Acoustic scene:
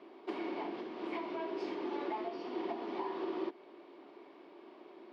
subway